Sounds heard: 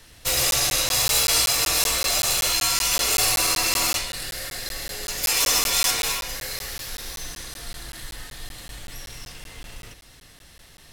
sawing, tools